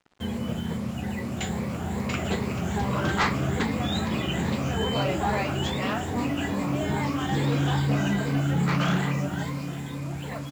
Gong Garden - Temptle Gongs Atmos
Recorded in Michael Askill's Gong Garden, Melbourne. The Gong Garden is an interactive soundscape, where people are invited to play, feel and listen to a myriad of gongs that are set out.
Temple Gongs